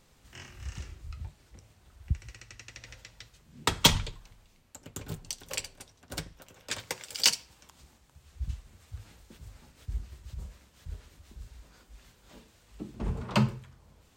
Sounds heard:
door open close, footsteps, keychain, window open close